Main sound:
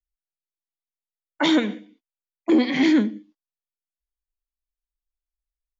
throat clearing